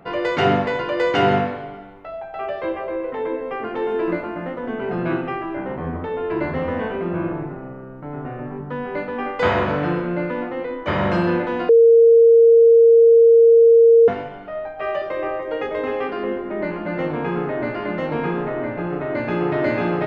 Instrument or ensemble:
solo piano